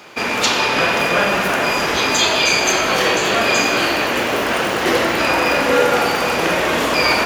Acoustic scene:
subway station